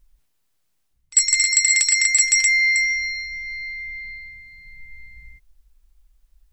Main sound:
bell